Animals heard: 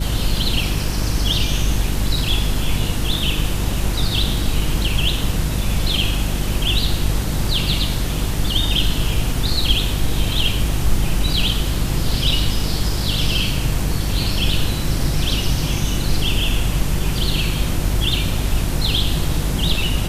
Black-throated Blue Warbler, Ovenbird, Red-eyed Vireo